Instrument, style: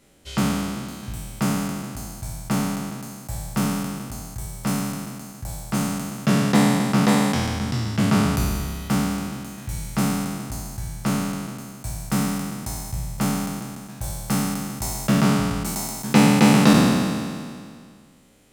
drum kit, funk